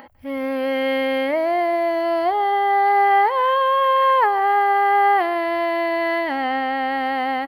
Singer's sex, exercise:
female, arpeggios